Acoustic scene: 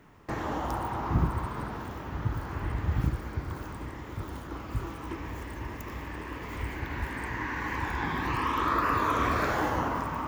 street